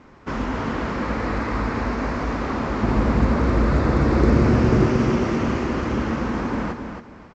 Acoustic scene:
street